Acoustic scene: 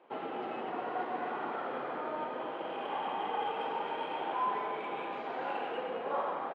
subway station